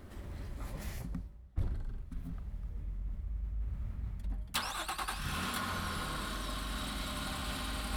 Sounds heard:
male speech and man speaking, slam, idling, engine starting, car, speech, human voice, motor vehicle (road), vehicle, door, domestic sounds and home sounds, engine